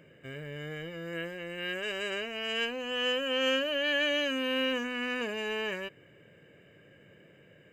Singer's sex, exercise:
male, scales